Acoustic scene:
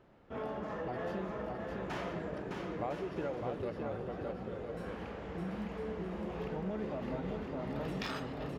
restaurant